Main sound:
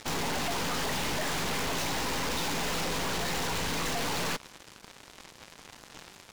pump